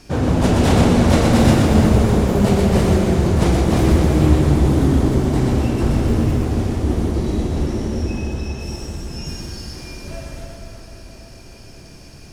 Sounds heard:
subway and metro and underground, rail transport, vehicle